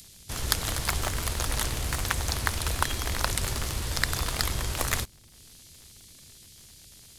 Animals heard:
Wood Thrush